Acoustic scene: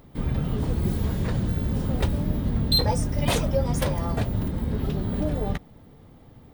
bus